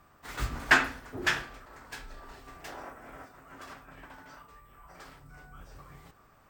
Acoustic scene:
elevator